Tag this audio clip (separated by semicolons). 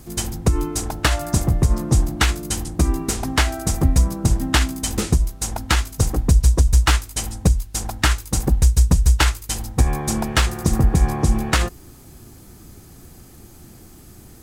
synth; loop; electronic; electro; bass